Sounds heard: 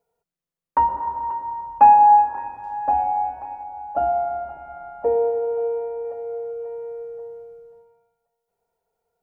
piano, keyboard (musical), musical instrument, music